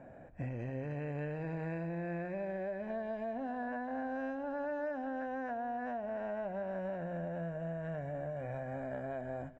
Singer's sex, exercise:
male, scales